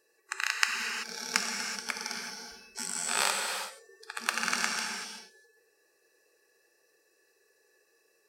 Very slow squeaks from shifting back and forth, perhaps sounds like an old porch swing or something.Recorded with a Rode NTG-2 mic via Canon DV camera, edited in Cool Edit Pro.